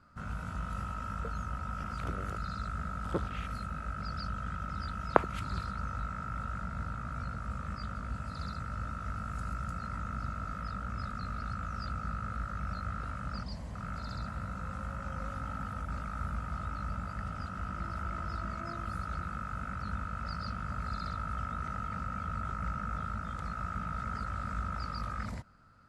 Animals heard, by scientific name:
Gryllotalpa gryllotalpa